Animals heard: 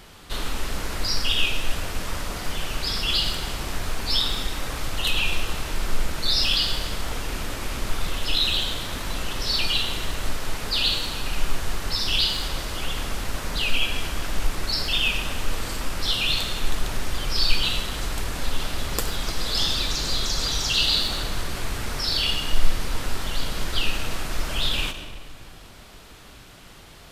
Ovenbird, Red-eyed Vireo